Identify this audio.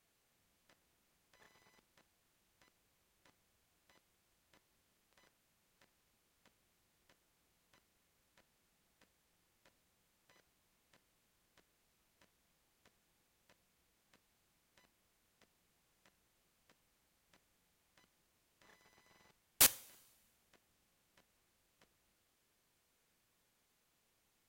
ems Smartphone
Electromagnetic waves of a smartphone recorded with a pickup.
smartphone, technology, electromagnetic-waves